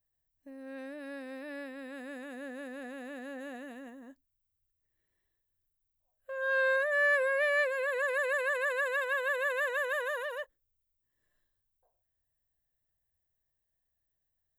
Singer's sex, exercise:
female, long tones